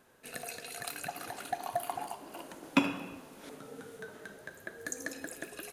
Pouring wine
A simple recording taken straight out of a GH4 camera, of three different wine pours into a glass.
water, bottle, wine-pouring, wine, pour, pouring, water-pouring, wine-spilling, water-spilling, spilling, spill